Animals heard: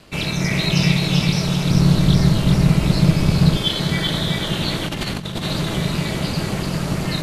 Apapane, Hawaii Creeper